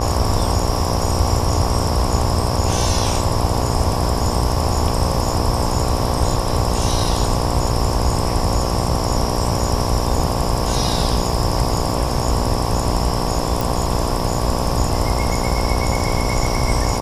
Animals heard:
Gray Catbird, Pileated Woodpecker